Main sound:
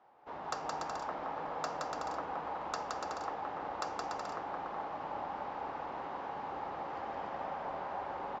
valve